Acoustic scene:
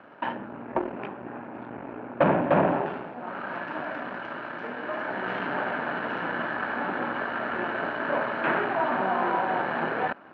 cafe